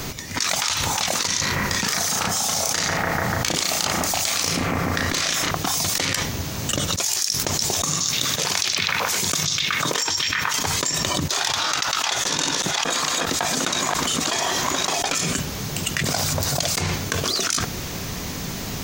Opening and Closing Small Plastic Drawers with small components 2
Opening and Closing Small Plastic Drawers with small components
Drawers, Opening, small, components, Closing